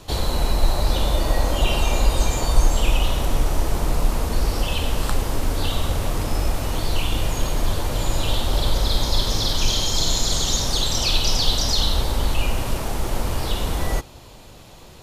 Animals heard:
Black-capped Chickadee, Blackburnian Warbler, Hermit Thrush, Ovenbird, Red-eyed Vireo, Winter Wren